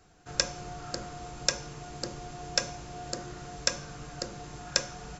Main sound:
valve